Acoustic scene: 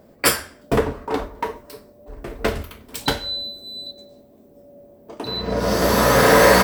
kitchen